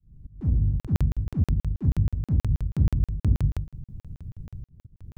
synth kick boom dof
electronic, kick